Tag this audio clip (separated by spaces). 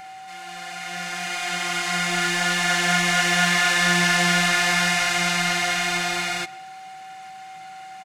ambient dark dirge pad